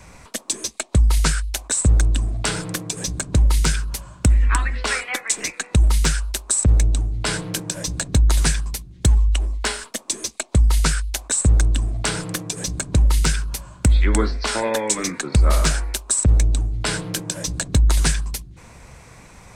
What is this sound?
Tall and Bizzare 100bpm
Minimal beats with voice sample. 8 Bars. Girl meets boy.
Chill, Downbeat, Loop, Minimal, Samples